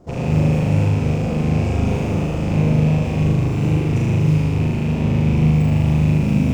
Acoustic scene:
subway